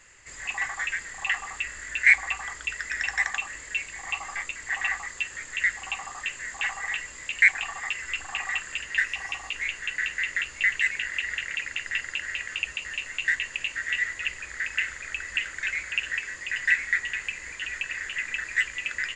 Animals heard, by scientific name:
Boana bischoffi, Boana prasina, Sphaenorhynchus surdus